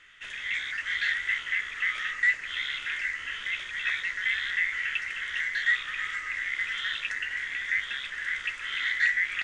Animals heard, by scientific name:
Boana bischoffi, Dendropsophus nahdereri, Scinax perereca, Sphaenorhynchus surdus